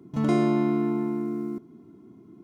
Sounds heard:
acoustic guitar, strum, guitar, plucked string instrument, musical instrument, music